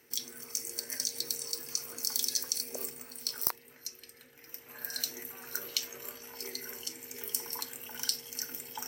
sonido agua llave grabado en casa